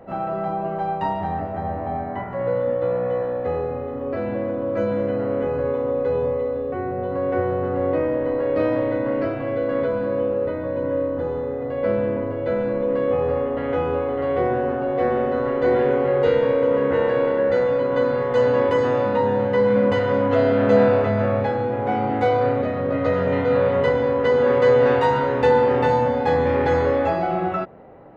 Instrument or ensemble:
solo piano